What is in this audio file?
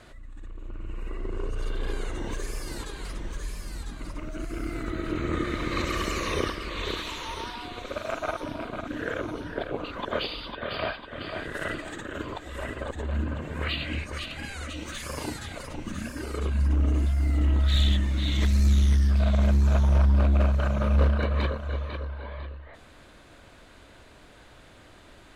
This is an edit, so full credit should go to SoundBible and Adam Webb.